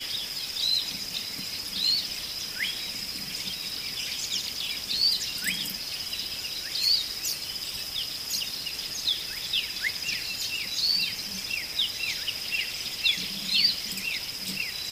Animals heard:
Black-backed Puffback